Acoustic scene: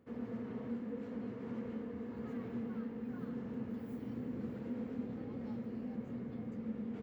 subway